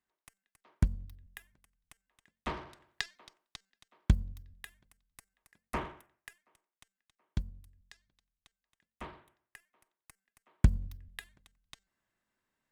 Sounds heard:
drum kit, percussion, musical instrument, music